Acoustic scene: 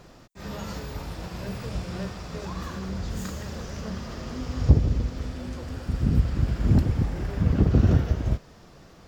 residential area